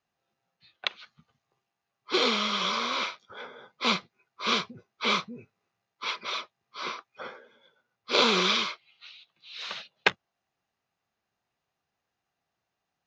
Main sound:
sniff